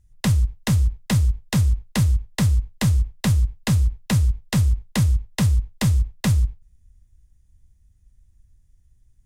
Another Kick Loop made in FL.